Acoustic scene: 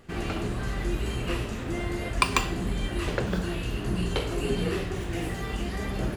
restaurant